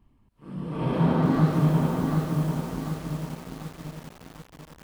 More straw sounds. There are 7 individual tracks here, each a different plastic drinking straw sound given liberal doses of Audacity gverb and lowered in pitch between two and 6 steps or so, and layered one atop the other. I generally pan the lower sounds left and the higher ones right.
fi, sci-fi, science, fiction, horror, science-fiction, howl, roar, monster, sci